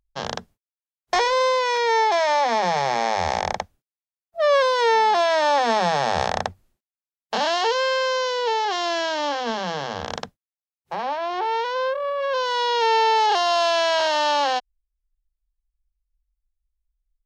French Plastic Window Creaks (x5 Long // x5 Short).
Gear: AKG C411